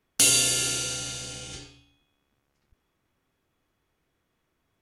splash hit 2 cut
This was slightly tapped on my 17" ride cut off by hand again
crash, cymbal, e, funk, heavy, hit, ride